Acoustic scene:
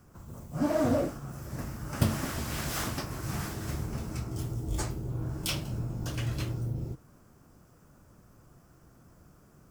elevator